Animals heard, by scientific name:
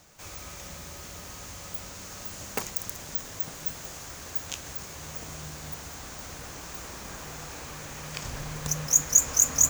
Pholidoptera aptera